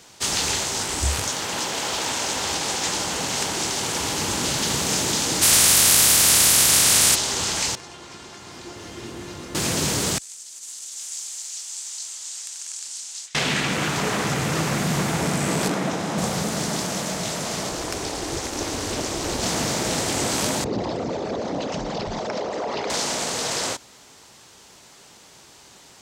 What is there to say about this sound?
A montage, originally made for a production of Shakespeare's "The Tempest" of a storm at sea. Wind, waves, thunderclaps and the sound of creaking timbers.
wind, shipwreck, creak, storm, tempest, waves, sea